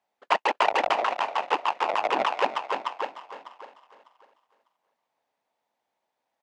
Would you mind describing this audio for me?
This is what happens if you put two sine waves through some severe filtering with some overdrive and several synchronized LFO's at 100 BPM for 1 measure plus a second measure to allow the delays to fade away. All done on my Virus TI. Sequencing done within Cubase 5, audio editing within Wavelab 6.